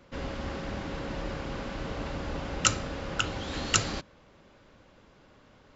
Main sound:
valve